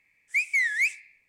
Classic "Hey! Look here," whistle performed with two fingers in the mouth. Close. Recorded with AT C-414 mic to Fostex PD-6.